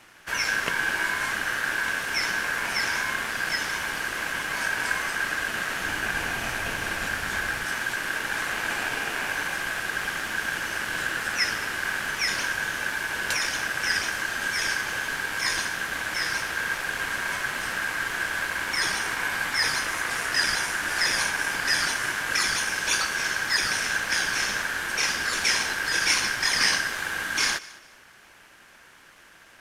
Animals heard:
Boat-billed Flycatcher, Red-billed Pigeon